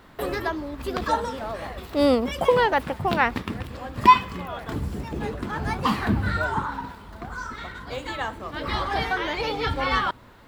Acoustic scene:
park